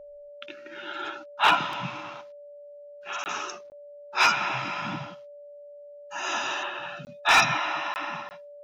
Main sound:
sigh